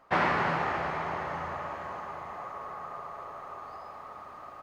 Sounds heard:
train, rail transport, vehicle